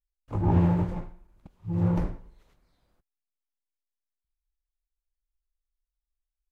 chair moving
sliding or moving of a chair.
chair, moving, OWI, sliding, squeaky